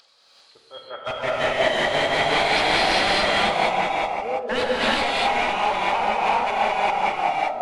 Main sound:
laughter